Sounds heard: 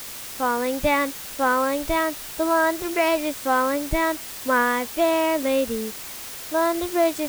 singing, human voice